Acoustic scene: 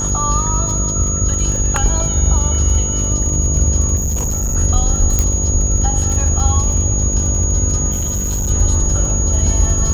car